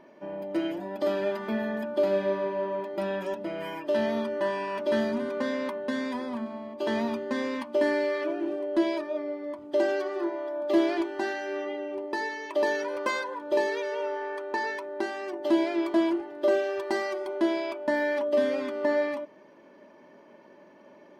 Veena Recording
A live recording of a student playing a veena during a high school variety show using cheep guitar pick-up, Countryman type 10 DI into a Allen & Heath iLive, recorded on a Tascam DR-40.
ethnic, India, instrument, live, music, recording, song, string, veena